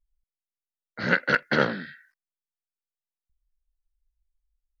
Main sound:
throat clearing